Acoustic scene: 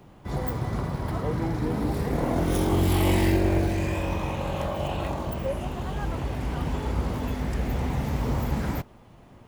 street